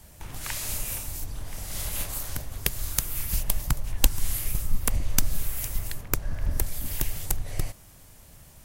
Field recordings from Sint-Laurens school in Sint-Kruis-Winkel (Belgium) and its surroundings, made by the students of 3th and 4th grade.